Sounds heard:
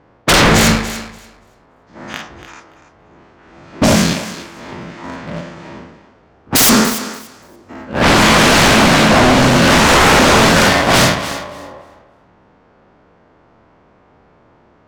door open close